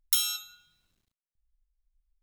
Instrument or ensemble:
triangles